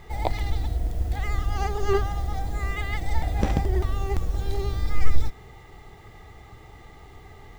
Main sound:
mosquito